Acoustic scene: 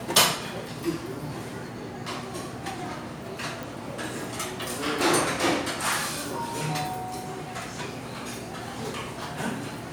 restaurant